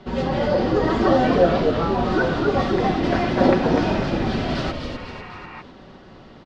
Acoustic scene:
crowded indoor